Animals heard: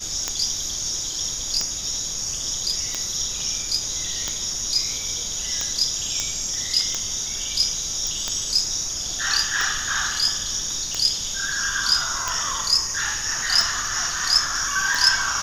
Black-faced Antthrush, Hauxwell's Thrush, Mealy Parrot